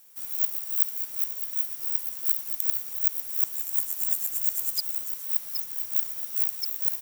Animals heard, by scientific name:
Metrioptera saussuriana